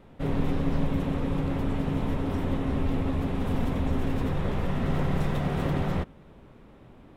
Foley recording of the interior of a bus driving between Gwangju and Mokpo, South Korea. Recorded near the back of the bus, lots of engine noise, some radio can be heard (Korean), slight peak compression.